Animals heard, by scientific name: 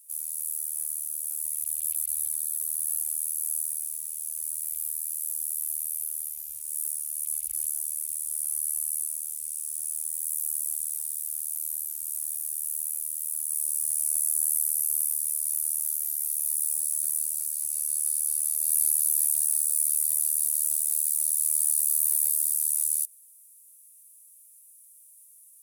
Bradyporus oniscus